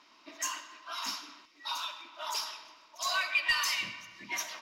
picked one chant, filtered and looped up to 3min.